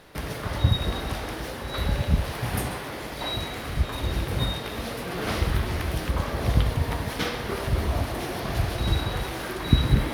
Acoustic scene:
subway station